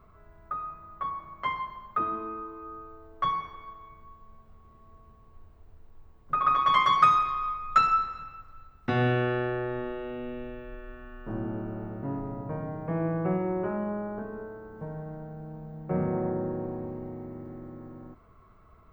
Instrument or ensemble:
solo piano